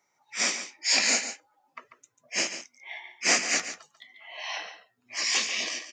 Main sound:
sniff